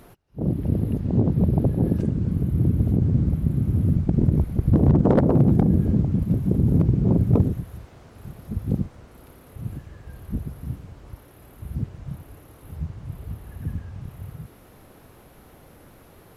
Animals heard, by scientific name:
Telmapsalta hackeri